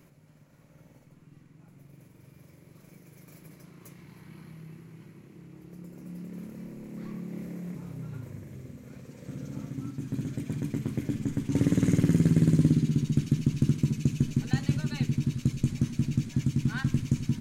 Bunyi no.5 motor lewat
motorcycle, motor, motorbike, engine